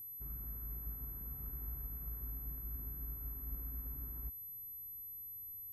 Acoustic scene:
car